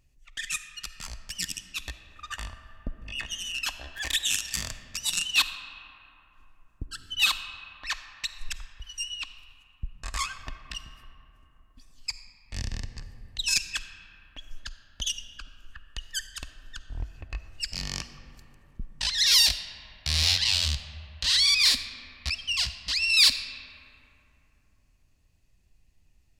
Shivering Sound 05 - Felt-tip pen on glass window
Really unpleasant noises in this pack.
They were made for a study about sounds that creates a shiver.
Not a "psychological" but a physical one.
Interior - Stereo recording.
Tascam DAT DA-P1 recorder + AKG SE300B microphones - CK91 capsules (cardioid)
glass, pen, shiver, unpleasant, window